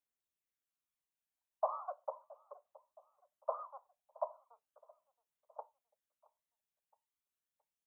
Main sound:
cough